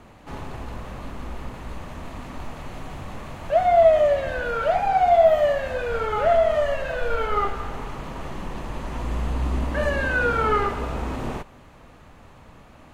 fire truck short siren and horn blasts
NYC firetruck with siren and horn blasts.
FDNY, horns